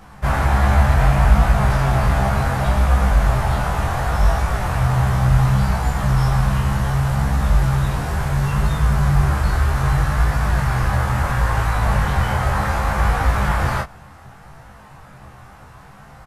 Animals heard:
Gray Catbird